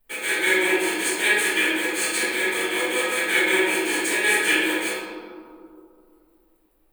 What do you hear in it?
sample to the psychedelic and experimental music.
AmbientPsychedelic, ExperimentalDark, Noise